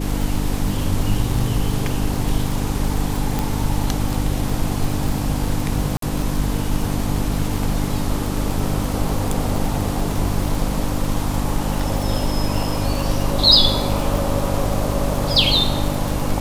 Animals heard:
American Robin, Black-throated Green Warbler, Blue-headed Vireo